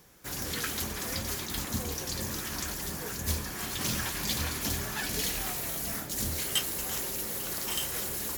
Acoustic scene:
kitchen